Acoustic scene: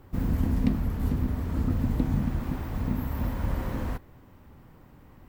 bus